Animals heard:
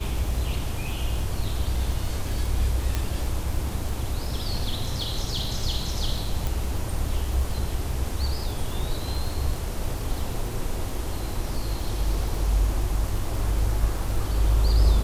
Black-throated Blue Warbler, Eastern Wood pewee, Ovenbird, Scarlet Tanager